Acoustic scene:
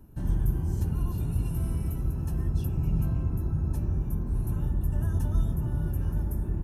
car